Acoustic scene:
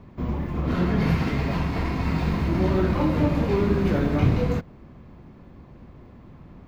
crowded indoor